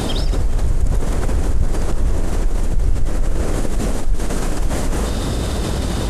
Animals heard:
Hawaii Amakihi